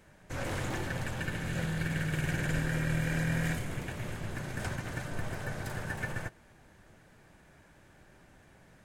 Moottoripyörä, vanha, ajoa asfaltilla / An old motorbike, start, riding on asphalt, stopping, switch off, Messerschmitt, 191 cm3, a 1962 model, roofed
Messerschmitt, katettu, 191 cm3, vm 1962. Käynnistys, ajoa mukana asfaltilla, pysähdys, moottori sammuu. (Messerschmitt KR 200, 10 hv, 2-tahtinen).
Paikka/Place: Suomi / Finland / Riihimäki
Aika/Date: 02.09.1990
Field-Recording, Finland, Finnish-Broadcasting-Company, Motorbikes, Motorcycling, Soundfx, Suomi, Tehosteet, Yle, Yleisradio